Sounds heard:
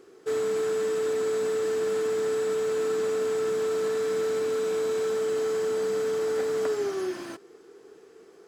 vacuum cleaner